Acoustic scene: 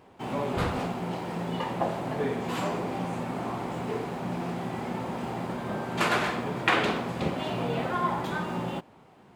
cafe